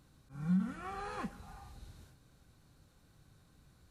ANMLFarm Kuh-Bulle-Agressiv 09 IOKA NONE Hofefeld
Bull calling aggressively.
bull, calls, countryside, cow, cows, farm, fields, herds, moo, mooing